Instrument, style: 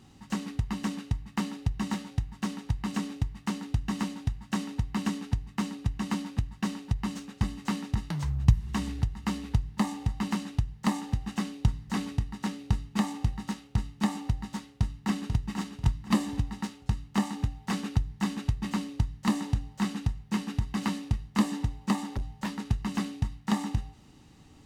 drum kit, country